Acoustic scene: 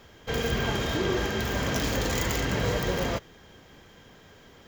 subway station